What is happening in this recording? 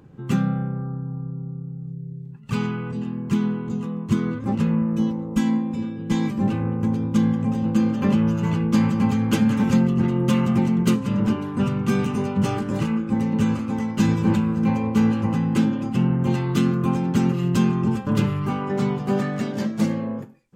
Progressive Random
This is a solo classical guitar song. It starts off with slow pitching and then finishes on a fast chord based rhythm.
chord, open-chords, clean, chords, rock, guitar, acoustic, nylon-guitar, progressive